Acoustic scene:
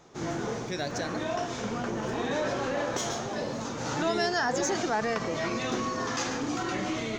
restaurant